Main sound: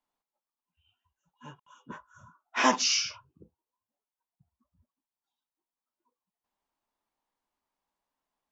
sneeze